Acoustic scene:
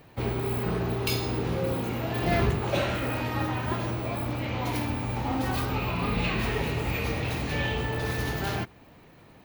cafe